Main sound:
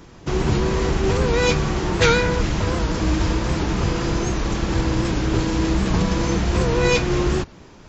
slide rail